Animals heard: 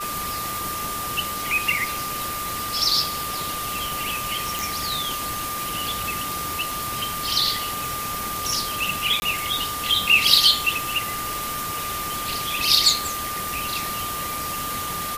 Brimstone Canary, Common Bulbul